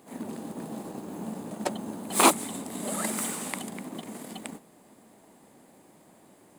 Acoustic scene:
car